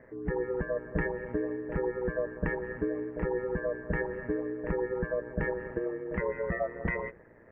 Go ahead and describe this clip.
Simple mellow electric guitar arpeggiation
arpeggiation, electric, guitar, rhythm-guitar